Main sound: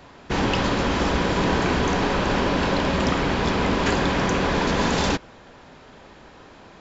pump